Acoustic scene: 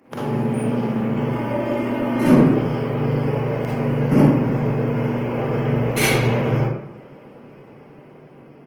elevator